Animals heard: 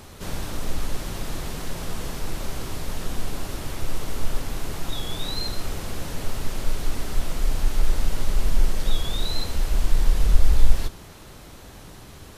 Eastern Wood pewee, Ovenbird